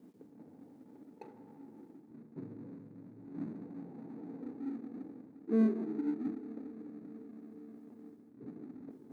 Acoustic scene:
elevator